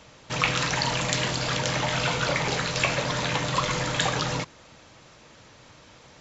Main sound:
pump